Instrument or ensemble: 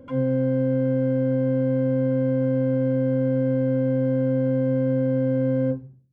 renaissance organ